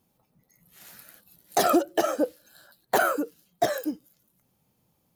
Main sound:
cough